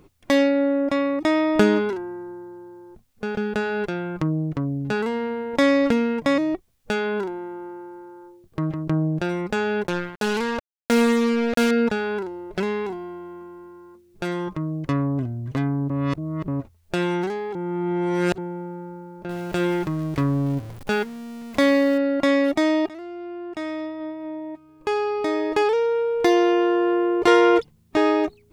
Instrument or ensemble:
acoustic guitar